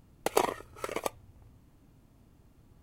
Mettle-on-mettle scrape on the lid of a common brand of breath mints.